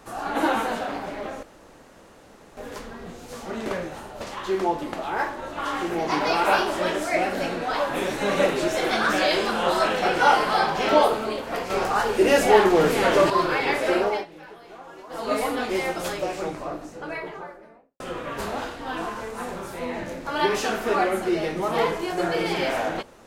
crowd int high school hallway tight little boomy crowd light active conversations and lockers end